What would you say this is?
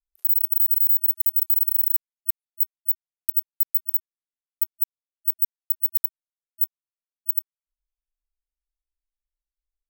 text file opened as raw data
data, raw